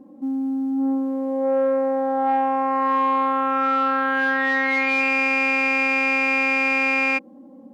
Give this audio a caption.
Long Sustain/LFO
C1 recorded with a Korg Monotron for a unique synth sound.
Recorded through a Yamaha MG124cx to an Mbox.
Ableton Live
korg, Monotron, sfx, sound